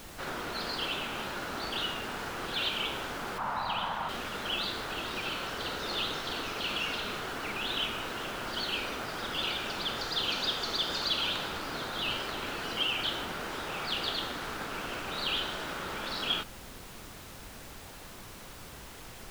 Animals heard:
Ovenbird, Red-eyed Vireo